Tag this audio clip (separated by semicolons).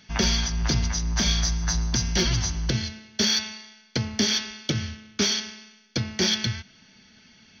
arrangement; bass; beatbox; Breakbeat; high-hat; human; male; percussion; processed; vocal; voice